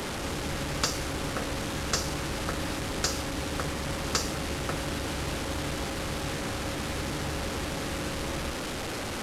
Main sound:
valve